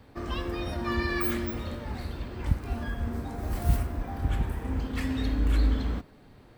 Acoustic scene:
park